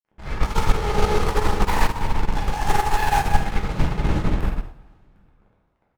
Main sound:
mosquito